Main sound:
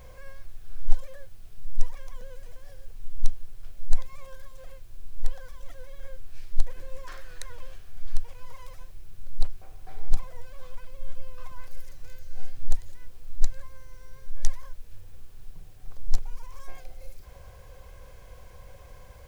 mosquito